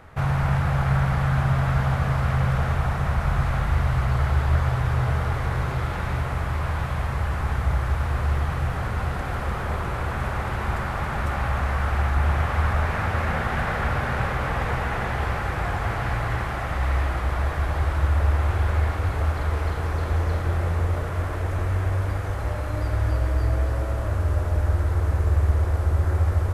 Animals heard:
Ovenbird, unidentified bird